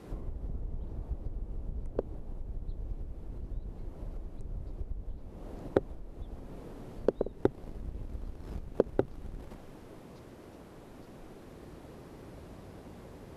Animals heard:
Japanese Bush Warbler